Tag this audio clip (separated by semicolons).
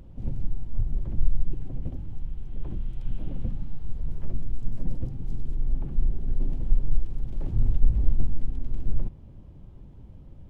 car; city; driving; field; inside; noise; raining; street; traffic; windshield; wiper